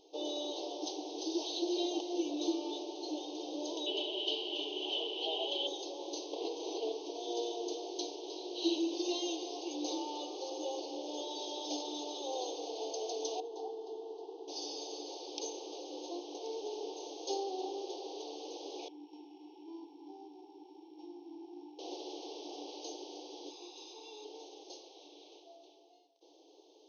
In the Taxi
2014/11/24 - Cairo, Egypt
5pm - In a Taxi.
Traffic. Drivers. Bikes. Horns.
Background music
ORTF Couple